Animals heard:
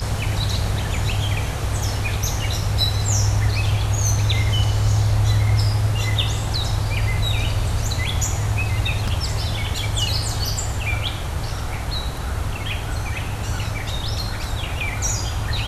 Gray Catbird